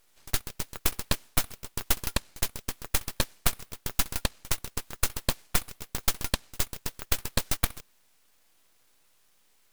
Tops Loop 115bpm
A hats/percussion loop for backing up your drums.